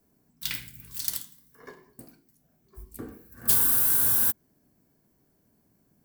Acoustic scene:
restroom